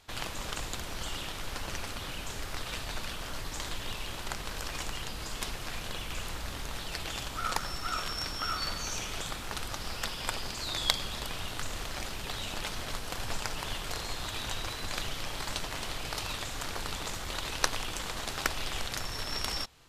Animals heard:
American Crow, Black-throated Green Warbler, Red-eyed Vireo, Red-winged Blackbird